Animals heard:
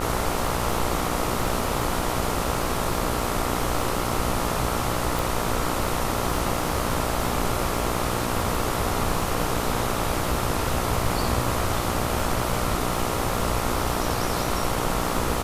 Dusky Flycatcher, MacGillivray's Warbler